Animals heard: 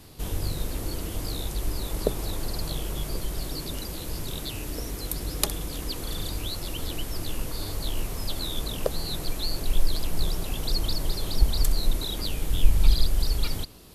Erckel's Francolin, Eurasian Skylark, Hawaii Amakihi